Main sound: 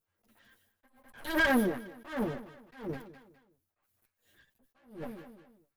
throat clearing